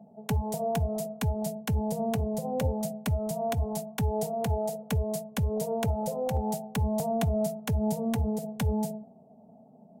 Trance Bass Beat
Trance beat Loop
bass, beat, corner, desighn, loop, muffled, music, sound